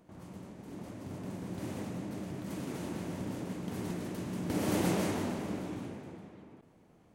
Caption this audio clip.
Sounds recorded at Colégio João Paulo II school, Braga, Portugal.